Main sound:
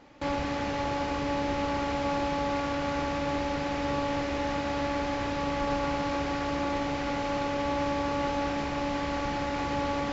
fan